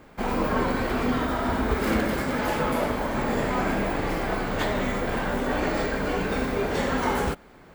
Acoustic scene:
cafe